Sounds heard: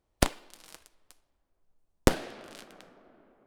fireworks, explosion